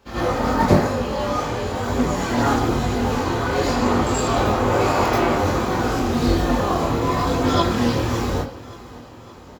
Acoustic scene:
restaurant